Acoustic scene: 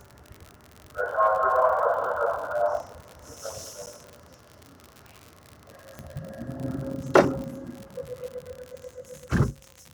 subway